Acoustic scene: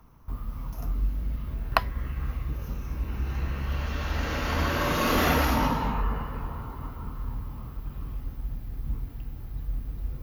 residential area